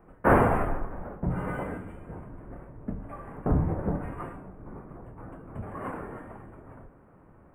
Sampler Industry Crashes
created by slowing down the sound of a train
crashing, industrial, industry, smashing